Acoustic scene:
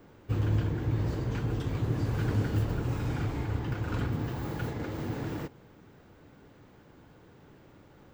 bus